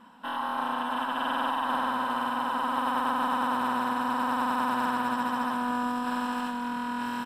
Another sound made from a snippet of a human voice mangled in Cool Edit 96 to simulate a voice exploding through space naked.